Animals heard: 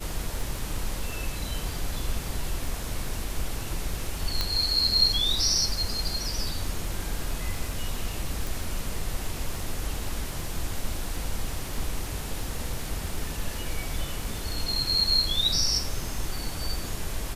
Black-throated Green Warbler, Hermit Thrush, Yellow-rumped Warbler